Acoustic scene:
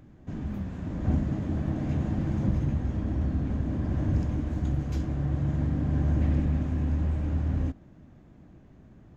bus